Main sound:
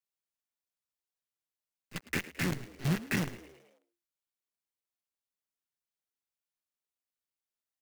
throat clearing